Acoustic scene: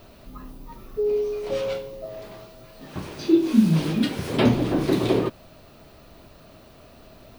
elevator